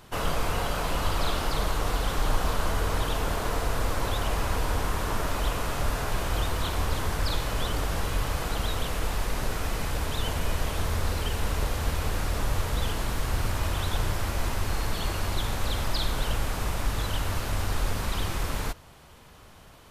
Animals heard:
Black-throated Green Warbler, Carolina Wren, Ovenbird, Red-eyed Vireo